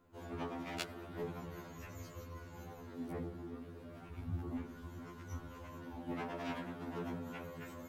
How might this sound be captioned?
A small oil pump in Illinois rumbling and pumping oil. Heavy factory like machinery sound with lots of low end and repetitive clangs and rumbles. Reminds me of the soundscape of David Lynch's Eraserhead. Recorded at very close range with an iPhone 8. Very clean recording with no wind or other background noise.
rumble, oil-pump, heavy, oil-rig, machinery, factory, industrial, motor, machine, derrick